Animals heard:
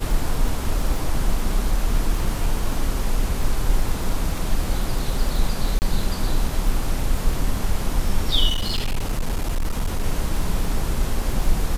Black-throated Green Warbler, Blue-headed Vireo, Ovenbird